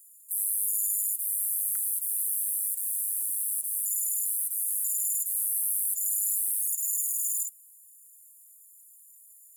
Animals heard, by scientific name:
Neoconocephalus triops